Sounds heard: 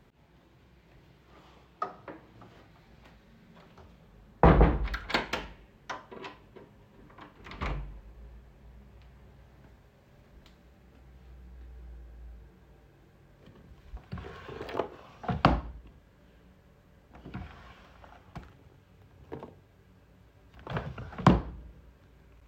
door open close, wardrobe drawer open close